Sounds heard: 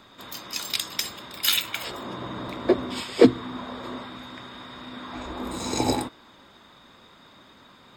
keychain